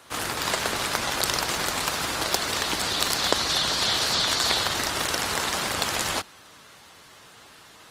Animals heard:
Ovenbird